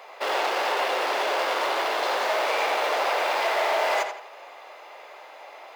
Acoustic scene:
subway station